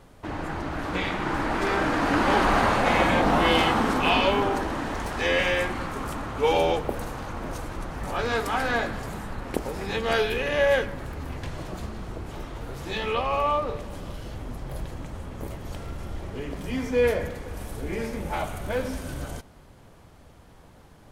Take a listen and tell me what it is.
Place: Berlin Germany
Time: December 2006, 22 h
Mic: Schoeps CCM 5lg Cardioid
Rec: Sound Devices 722